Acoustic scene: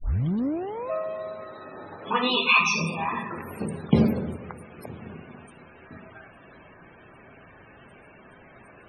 elevator